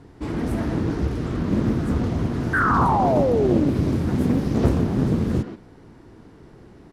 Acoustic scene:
subway